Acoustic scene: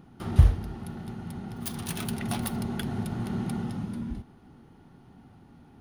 kitchen